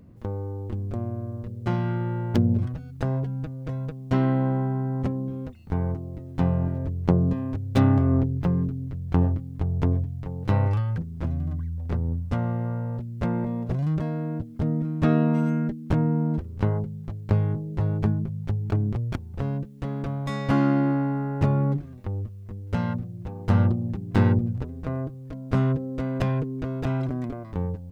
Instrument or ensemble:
acoustic guitar